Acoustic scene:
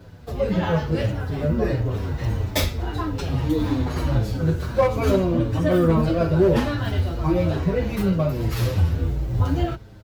restaurant